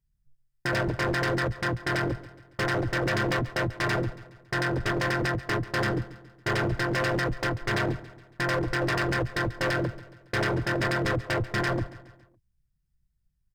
Some recordings using my modular synth (with Mungo W0 in the core)
Analog, Mungo, Modular, Synth, W0